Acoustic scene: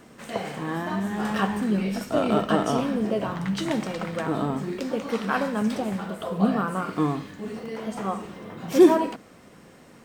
crowded indoor